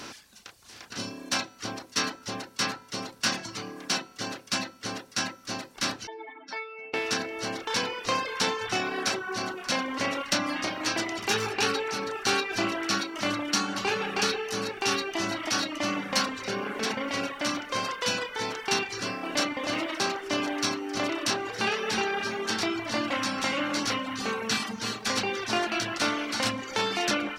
It`s simple swing melody, where i played on acoustic guitar and semi-holow electric guitar. Made like home performance, almost in live :)
tempo = 93bmp.
key\tonality = D.
Moderato_ ))
acoustic, archtop-guitar, electric-guitar, Experimental, guitar, home-performance, instrumental, jazz, music, performance, swing